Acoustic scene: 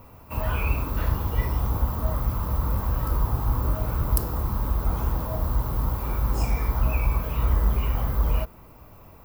park